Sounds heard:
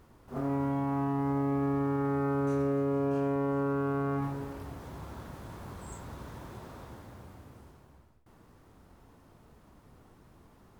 alarm, ocean, boat and water vehicle, water, vehicle